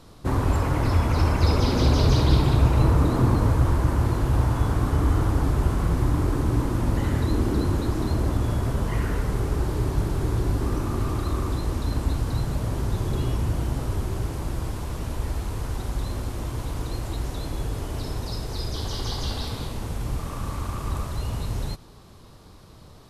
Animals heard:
American Goldfinch, Northern Waterthrush, Red-bellied Woodpecker, unidentified bird